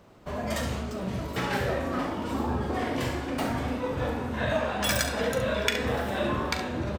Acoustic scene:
restaurant